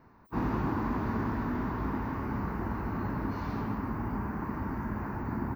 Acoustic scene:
street